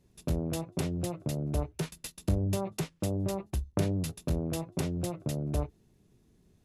Bass loops 085 with drums long loop 120 bpm
beat, bpm, drum-loop, hip, 120, 120bpm, groove, bass, dance, groovy, loop, loops, rhythm, percs, funky, onlybass, drum, drums, hop